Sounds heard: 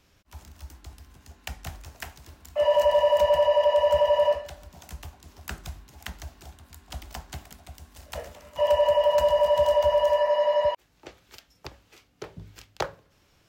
bell ringing, footsteps, keyboard typing